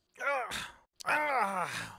Two recordings of a man groaning. I tried minimizing room tone as much as possible. Recorded on a Shure Beta58 from about 18 inches away.